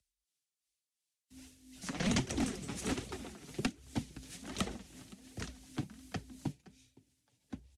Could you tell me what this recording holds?
FX The Gilligan Stumble
My Swiss Army knife of sounds: I recorded myself falling over a plastic stool for an episode of our comedy podcast, Mission: Rejected. It was supposed to be a one-time sound, where a clumsy analyst named Stuart Gilligan trips while getting out of his chair.
I've used this sound two dozen times since, for fights, trips, tearing pictures off walls, throwing people out of windows, and plenty of others. I can't explain why this sound amuses me so much, but I hope others can find use and amusement in it as well.